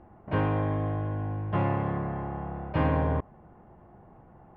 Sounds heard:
piano, keyboard (musical), musical instrument, music